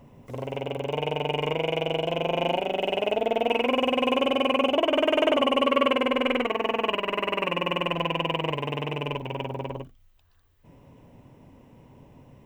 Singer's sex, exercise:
male, scales